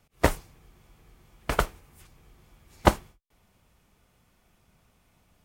Fall Impacts
Some hand/body hits for a fall.
Animation, Cinematic, Cloth, Fall, Foley, Hands, Impact, Movement, SFX